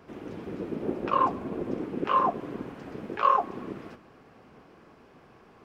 Raven in Teller, AK
A raven calls from on top of a telephone pole in Teller, AK. Recorded with a shotgun mic on a Marantz Flash Recorder.
ak, bird, field-recording, wildlife, teller, alaska, bird-call, raven